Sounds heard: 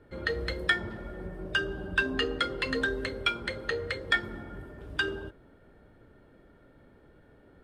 phone ringing